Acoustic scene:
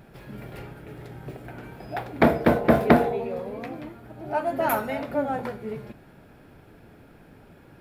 cafe